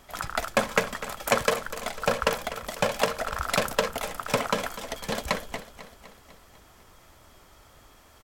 shedDrips2Loop
snow-melt on a shed roof, drips from gutter falling onto old rusting car parts. this is a section from shedDrips2 which forms an interesting rhythmic loop.
recorded at kyrkö mosse, an old car graveyard in the forest, near ryd, sweden.
drip, drips, loop, metal, rhythm, rhythmic, water